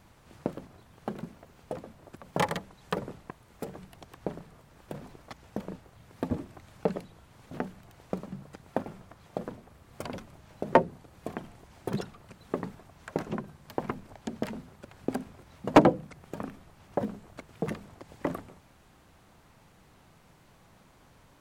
Footsteps with boots on sand to a wood walkway next to a beach.